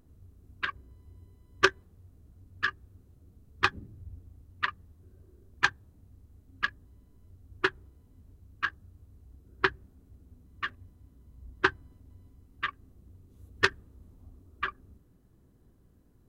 Clock in Room
Indoor, Room, Clock, Ambiance, Movie, Field, Field-recording, Noise, House